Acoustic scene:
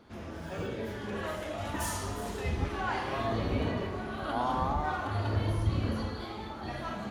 crowded indoor